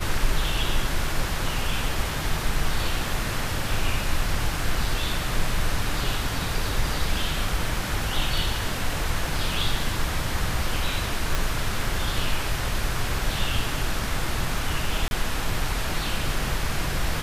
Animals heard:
Red-eyed Vireo